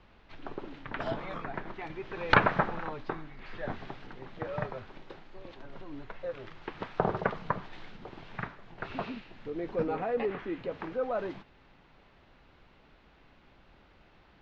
building Sharamentsa Equador
Recording of a building site in a vilage of the Shuar indians in Equador 2011
native-speak, indianer, alone, Mike-Woloszyn, primary-rainforest, equador, insects, speak, stereo, atmo, Woloszyn-Mike, field-recording, animals, building, junglebuildin-side, rainforest, Shuar, night, Woloszy, Tunk, ecuador, jungle, indians, indigenus